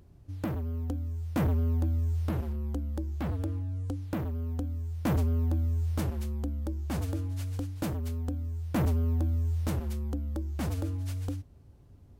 Creepy drum loop
African-resemblant drum loop
loop, drum, distorted